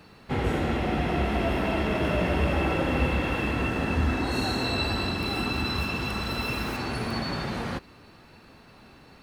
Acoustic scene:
subway station